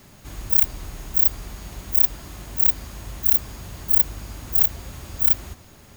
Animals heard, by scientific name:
Pterolepis spoliata